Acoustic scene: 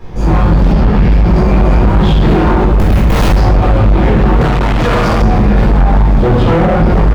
crowded indoor